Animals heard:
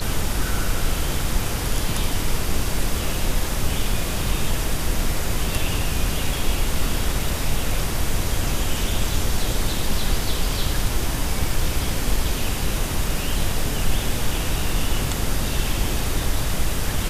American Crow, Ovenbird, Scarlet Tanager